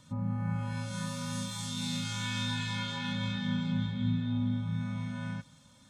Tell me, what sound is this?
Crystal Mirrors - 4
A luscious pad/atmosphere perfect for use in soundtrack/scoring, chillwave, liquid funk, dnb, house/progressive, breakbeats, trance, rnb, indie, synthpop, electro, ambient, IDM, downtempo etc.
130, 130-bpm, ambience, atmosphere, dreamy, effects, evolving, expansive, house, liquid, long, luscious, melodic, morphing, pad, progressive, reverb, soundscape, wide